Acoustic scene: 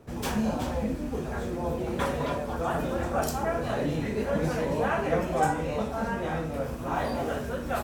crowded indoor